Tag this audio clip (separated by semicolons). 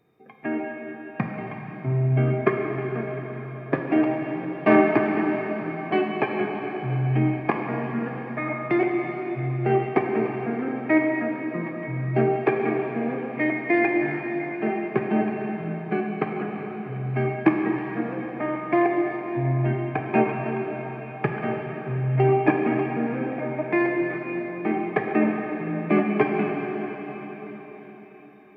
96bpm; ambient; cool; fender; funky; groovy; guitar; improvised; lofi; loop; oldtape; quantized; soul; vintage